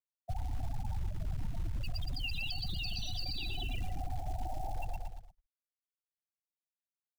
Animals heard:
Black-throated Green Warbler, Ovenbird, Red-breasted Nuthatch, Scarlet Tanager